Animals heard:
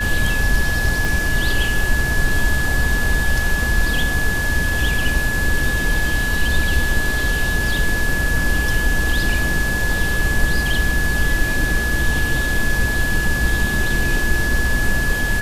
Black-throated Blue Warbler, Red-eyed Vireo